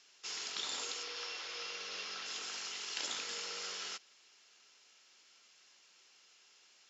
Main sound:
pump